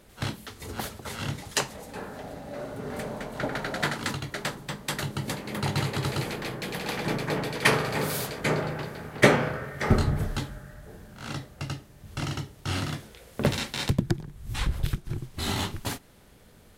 Attic Door Springs 1
The springs on this ceiling door were super metallic so I wanted to record them, sorry for any time I touch the mic!
wood, resonant, squeak, thump, metal, door, foley, creak, close, attic, metallic, springs